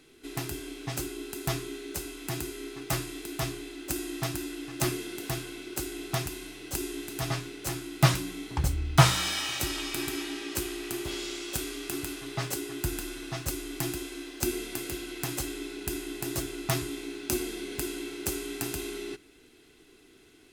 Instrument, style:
drum kit, jazz